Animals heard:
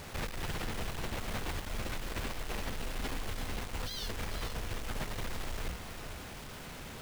Hawaii Amakihi